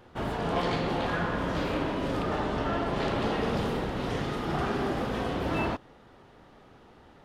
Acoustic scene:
crowded indoor